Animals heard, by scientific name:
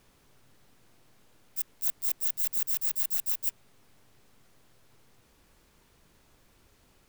Phaneroptera falcata